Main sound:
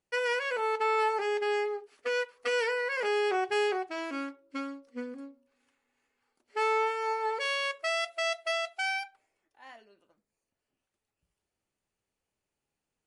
saxophone